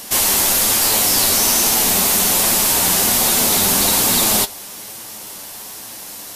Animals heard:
Black-throated Blue Warbler, Ovenbird